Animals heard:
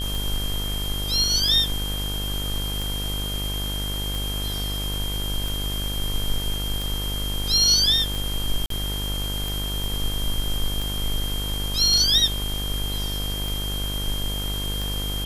Hawaii Amakihi